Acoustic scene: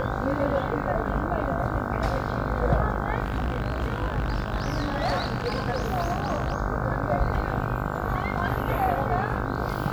park